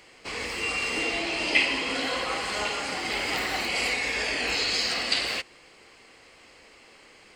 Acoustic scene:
subway station